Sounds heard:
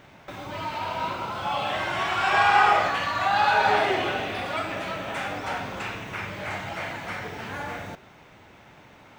cheering, shout, human group actions, human voice